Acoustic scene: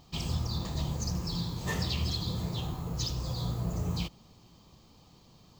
residential area